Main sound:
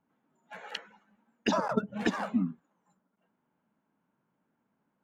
cough